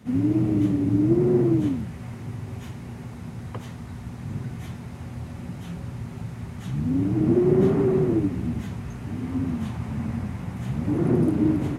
Wind in doorway
I used my ipad (gen 6) to record these eerie sounds at the front doorway. You may hear a clock in the background. Enjoy!
Wind, Weather, Windy